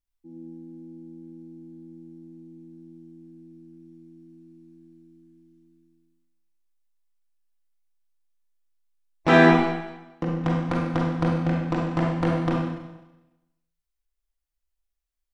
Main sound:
guitar